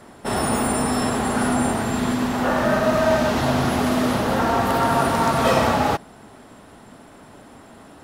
mitzvah tank on flatbush
This is a recording made in my living room of a mitzvah tank, the giant vans the Lubavichers drive around Brooklyn. They play jewish religious music out of speakers on these vans. Its a sound I always enjoyed, especially during the high holidays when there is a giant parade of them on Flatbush.
brooklyn, chant, field-recording, lubavichers